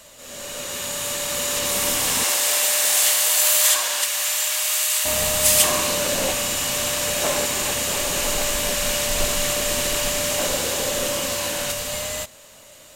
Sound of vacuum cleaner